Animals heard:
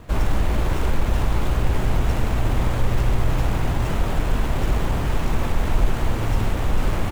Red Squirrel